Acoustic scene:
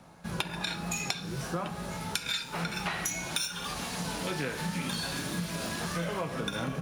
restaurant